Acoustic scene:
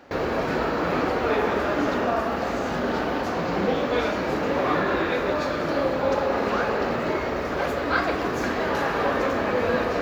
crowded indoor